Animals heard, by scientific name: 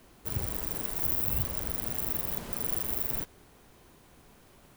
Bicolorana bicolor